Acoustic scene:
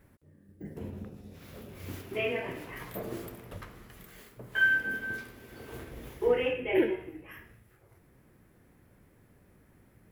elevator